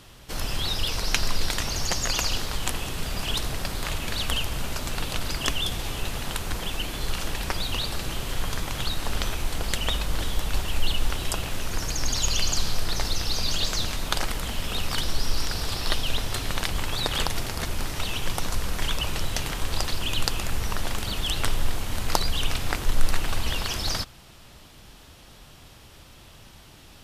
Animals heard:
Chestnut-sided Warbler, Red-eyed Vireo